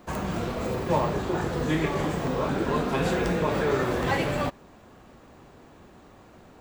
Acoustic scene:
crowded indoor